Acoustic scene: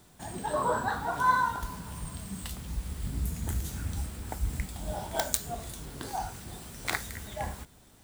park